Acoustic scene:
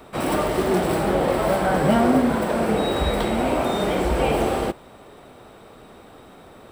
subway station